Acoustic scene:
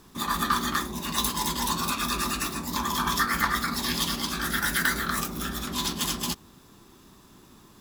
restroom